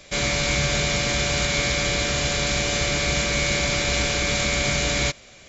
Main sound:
pump